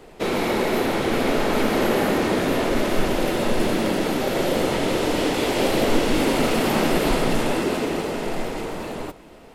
train passing by
Recording on a czech railwaystation. Zoom HN4
by, pass, passing, rail, train